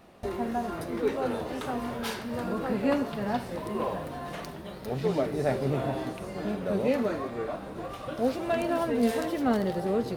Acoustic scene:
crowded indoor